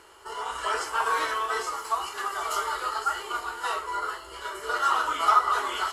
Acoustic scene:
crowded indoor